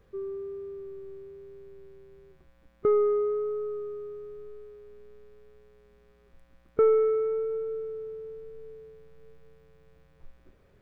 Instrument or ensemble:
electric guitar